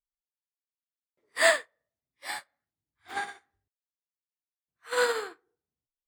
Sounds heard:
gasp, breathing, respiratory sounds